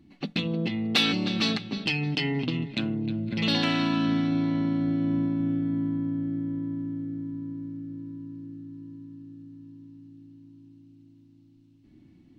Electric guitar riff jingle
Short electric guitar riff.
Audacity, AKG P 220, ALESIS iO4, ordinary room space.
electric, guitar, riff, jingle